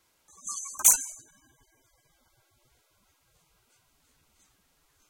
Sliding and hit oven grate.